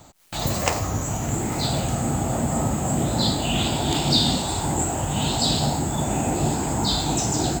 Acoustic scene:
park